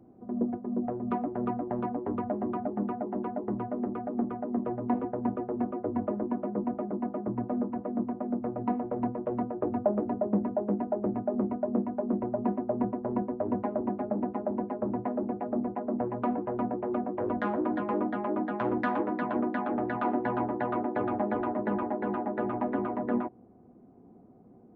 Acid modulation
session, jam, ableton, acid, synth, electronic, rhythmic